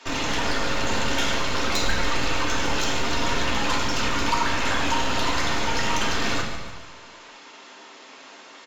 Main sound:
pump